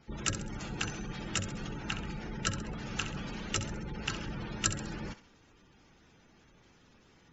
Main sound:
valve